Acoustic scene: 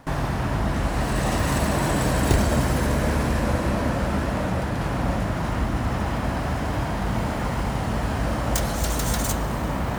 street